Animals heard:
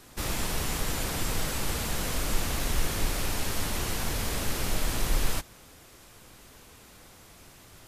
Golden-crowned Kinglet